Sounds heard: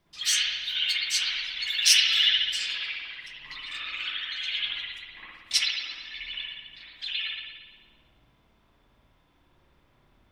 chirp and tweet, bird vocalization and bird call and bird song, bird, wild animals, animal